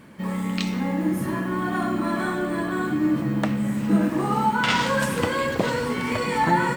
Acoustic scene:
cafe